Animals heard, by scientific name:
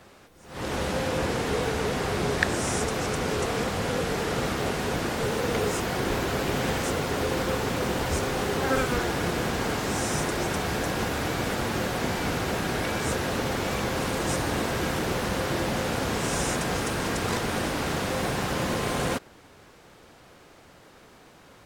Yoyetta humphreyae